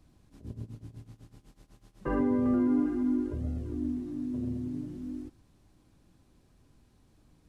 I have some books aboutlost civilizations. North American natives, called indians by stupidwhite men, were badly treated by immigrants from Europe. Thousands of natives were killed by the white intruders, who meant they had found new land. The fact that there were 1,000,000 'indians' already living there was